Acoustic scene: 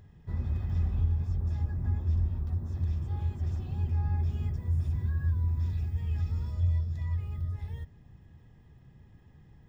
car